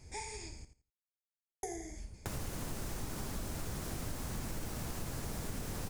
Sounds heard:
sigh, breathing, respiratory sounds, human voice